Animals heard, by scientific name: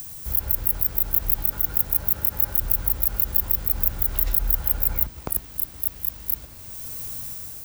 Decticus verrucivorus